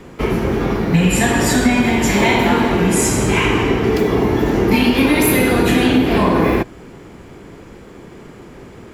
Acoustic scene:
subway station